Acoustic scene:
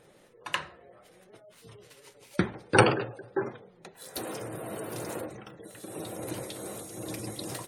kitchen